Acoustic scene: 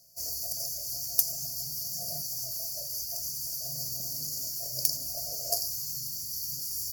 restroom